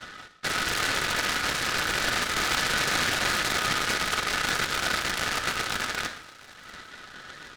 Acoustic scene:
residential area